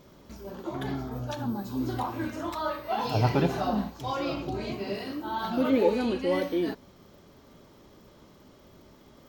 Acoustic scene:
restaurant